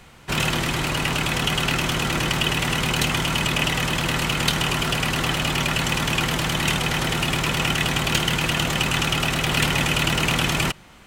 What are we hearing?
Old Tractor Starting and Engine Noises
Antique American tractor starting and engine noises. Recorded in Cullinan, South Africa. The owner was unaware of the model, only mentioned it's an American tractor that is over 40 years old.
Tractor, Vehicle, Start, Engine-noises, OWI